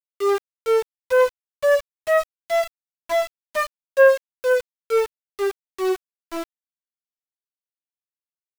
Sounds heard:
wind instrument and woodwind instrument, musical instrument, music